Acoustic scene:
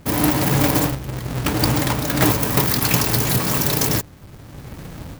kitchen